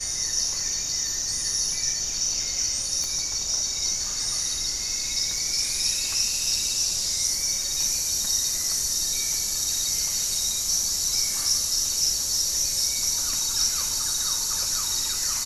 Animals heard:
Black-faced Antthrush, Buff-breasted Wren, Goeldi's Antbird, Gray-fronted Dove, Hauxwell's Thrush, Paradise Tanager, Striped Woodcreeper, Thrush-like Wren